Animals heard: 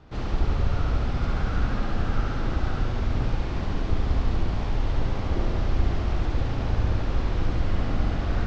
American Crow